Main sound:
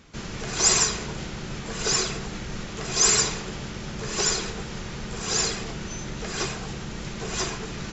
slide rail